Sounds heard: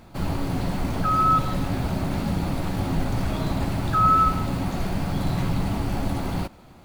bird, wild animals, animal